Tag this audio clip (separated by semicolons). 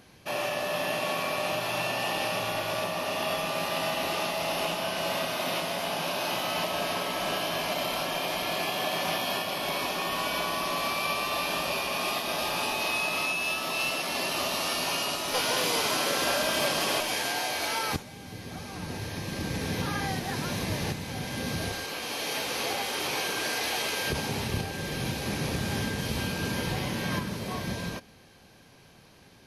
automotive; engine; field-recording; medium-quality; race-track